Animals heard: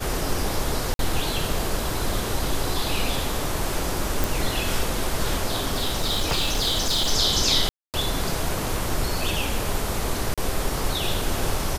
Chestnut-sided Warbler, Ovenbird, Red-eyed Vireo